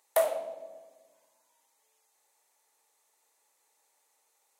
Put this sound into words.
Cork pop
cork plopp plop